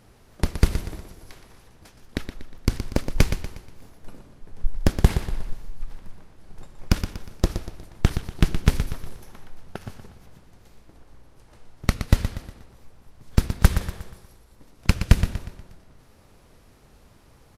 CLARKS Punch Hits body blows around the room
natural sounding bassy body blows and falls.
hit, impact, punch, thud